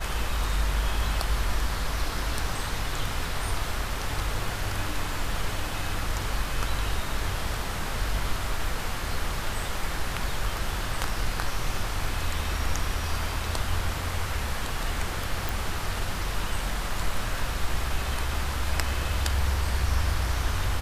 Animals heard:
Black-capped Chickadee, Black-throated Green Warbler, Eastern Chipmunk, Red-breasted Nuthatch, Wood Thrush